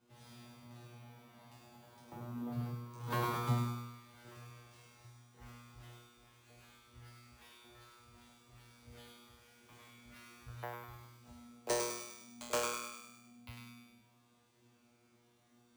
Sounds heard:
footsteps, light switch, window open close